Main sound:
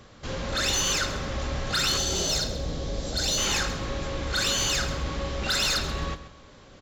slide rail